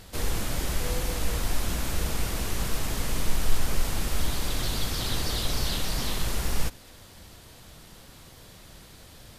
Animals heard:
Black-throated Green Warbler, Mourning Dove, Ovenbird